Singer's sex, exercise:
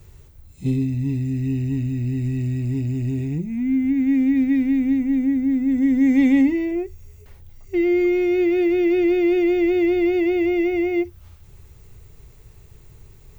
male, long tones